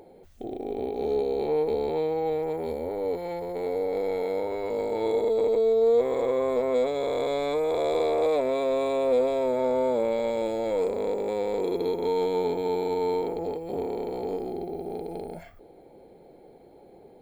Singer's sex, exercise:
male, scales